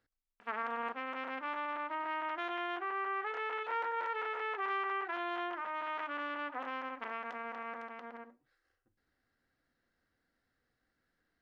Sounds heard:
trumpet, brass instrument, musical instrument, music